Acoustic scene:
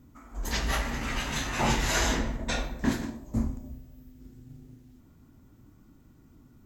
elevator